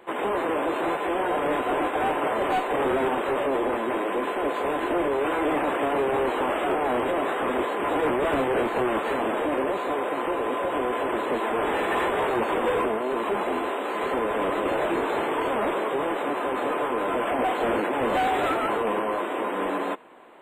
allmost there
Staying just outside of a station's frequency picking up a lot of different frequencies and some morse codes recorded on the AM band.